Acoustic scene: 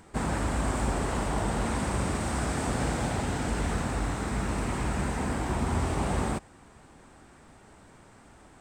street